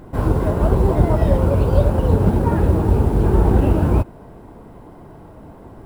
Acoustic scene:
residential area